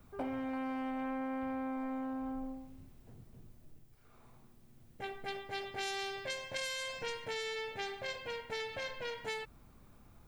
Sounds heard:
brass instrument, musical instrument, music